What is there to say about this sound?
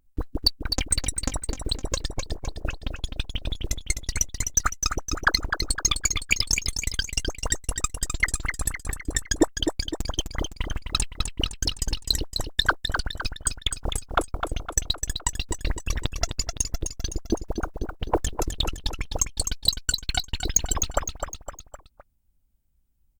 Computer talking through phase modulation in puredata